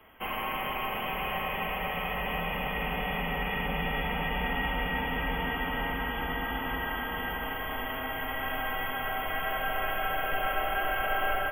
A dark and scary granular manipulation soundscape.
eerie, ringing, ambient, scary, soundscape, sound-design